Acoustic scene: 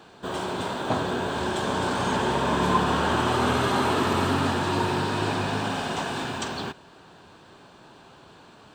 residential area